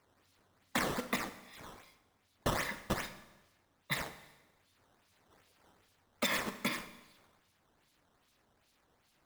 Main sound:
cough